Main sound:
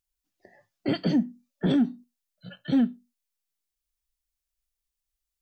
throat clearing